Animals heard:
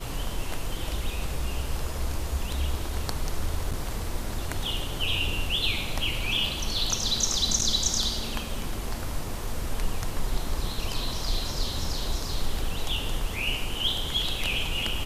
Ovenbird, Red-eyed Vireo, Scarlet Tanager